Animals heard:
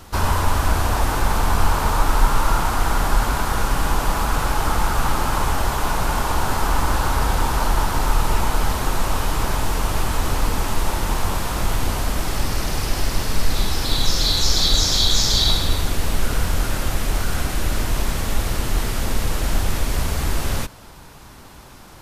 Chipping Sparrow, Ovenbird